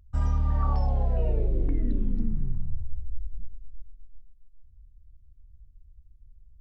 An ending of my unused old record. Can imitate stop of some machine, etc..
effect, ending, fx, stop